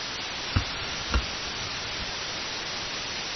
Blood Gush and Squelch
Sounds of blood/flesh being squeezed, gushing and squelching. Created by squeezing watermelon innards.